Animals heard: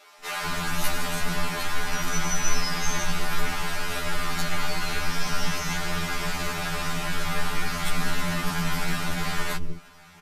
Black-throated Blue Warbler, Black-throated Green Warbler